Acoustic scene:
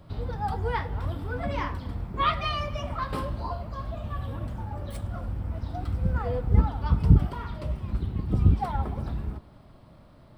park